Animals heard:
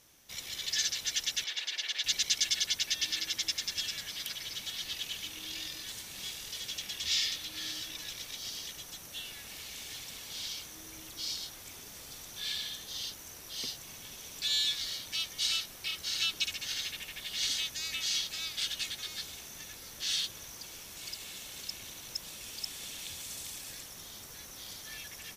Egyptian Goose